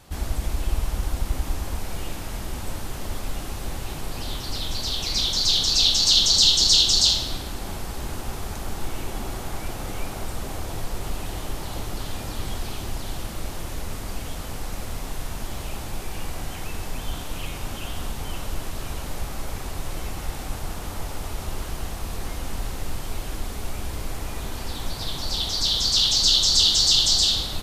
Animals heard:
Ovenbird, Ruffed Grouse, Scarlet Tanager, Tufted Titmouse